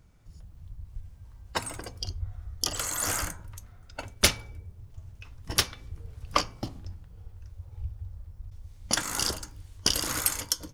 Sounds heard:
bicycle, vehicle